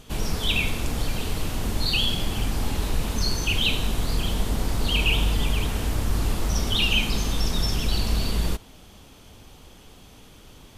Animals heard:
Indigo Bunting, Red-eyed Vireo